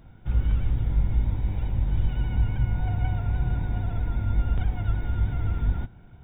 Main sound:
mosquito